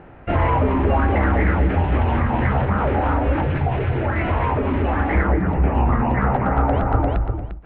Snark Hunting 123bpm
Harsh acid bass sound.
acid, bass, harsh, leftfield